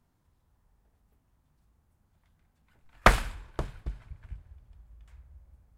Slamming Screen Door2
Slamming the screen door on a porch
screen, slam, door, slamming, close, closing, porch, south, shut